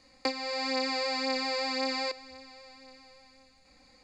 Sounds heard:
keyboard (musical), musical instrument, music